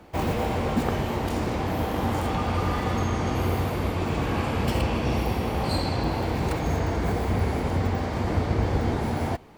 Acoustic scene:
subway station